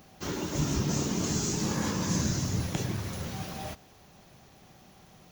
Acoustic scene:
elevator